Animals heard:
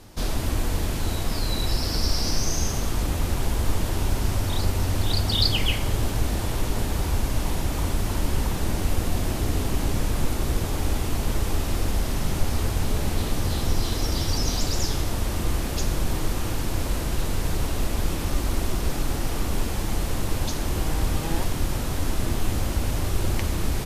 Black-throated Blue Warbler, Chestnut-sided Warbler, Mourning Warbler, Red Squirrel